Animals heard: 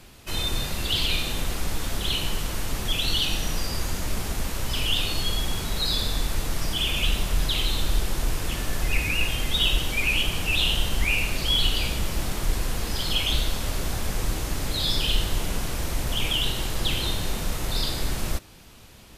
Black-throated Green Warbler, Hermit Thrush, Red-eyed Vireo, Scarlet Tanager